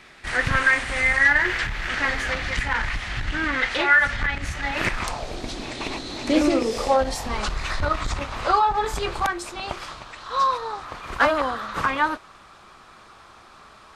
Noisy snake sounds recorded at Busch Wildlife Sanctuary with Olympus DS-40.